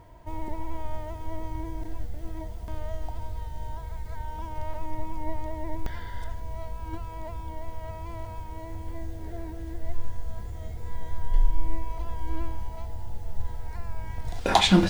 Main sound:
mosquito